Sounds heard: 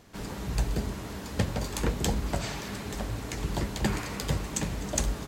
keyboard typing